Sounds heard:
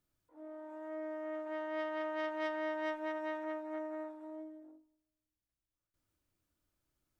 brass instrument, musical instrument, music